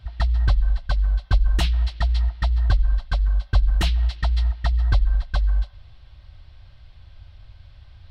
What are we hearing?
Sounds better downloaded. Remember to rate and follow for more ^_^